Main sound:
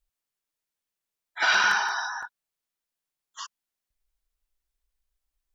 sigh